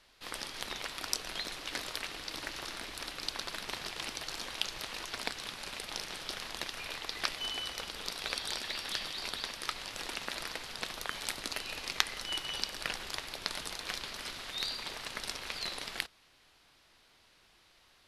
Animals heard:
Hawaii Amakihi, Iiwi